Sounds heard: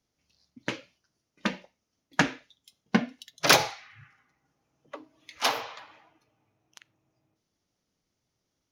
door open close, footsteps, keychain